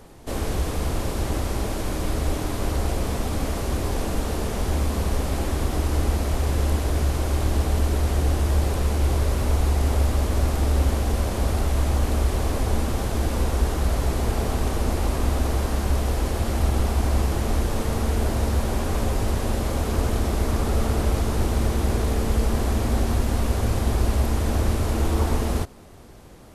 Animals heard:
Canada Goose